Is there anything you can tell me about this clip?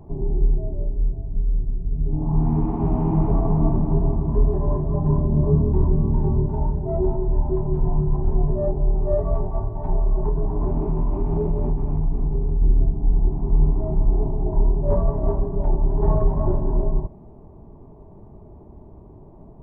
A nice Ambient i´ve made with padshop-pro.
If you wanna use it for your work just notice me in the credits.
For individual sounddesign or foley for movies or games just hit me up.